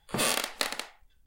Wood Creak Single V3
A single creaking wooden floor step. This is one of 7 similar sounds and one longer recording with 4 creaks in the same sound pack.
creepy, dark, sound